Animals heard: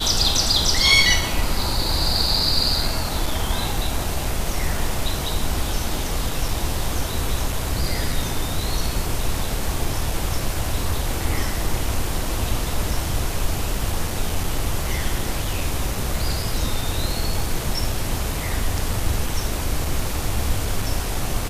Blue Jay, Eastern Wood pewee, Ovenbird, Pine Warbler, Red-breasted Nuthatch, Veery